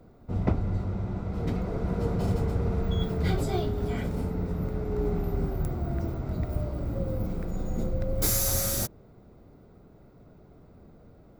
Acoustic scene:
bus